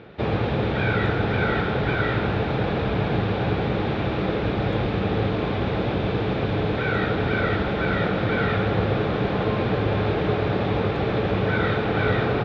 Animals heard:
American Crow